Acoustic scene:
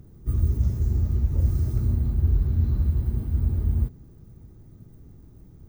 car